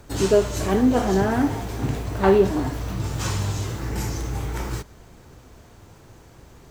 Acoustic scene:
restaurant